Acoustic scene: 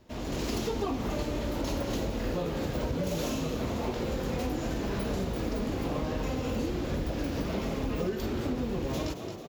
subway station